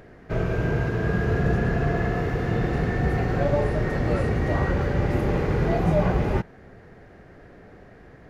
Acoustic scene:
subway